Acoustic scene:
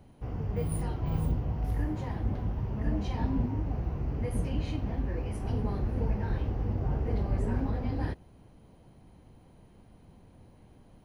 subway